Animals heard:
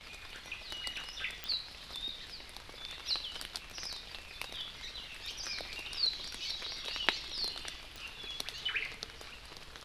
Apapane, Hawaii Amakihi, Iiwi, Omao, Warbling White-eye